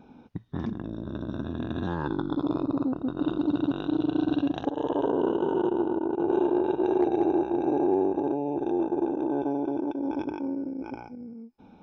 Inverse Growling
This sound is created by stretching your vocal cords in the back of your throat while doing an inverse hum.
First half my mouth was closed,
Second half I opened my mouth.
This is just a practice on loosening my throat. Providing me with more pitch options for voice acting.
I figure someone could use this for a monster or creature sound.